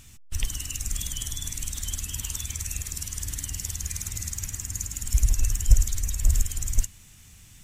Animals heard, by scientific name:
Omocestus viridulus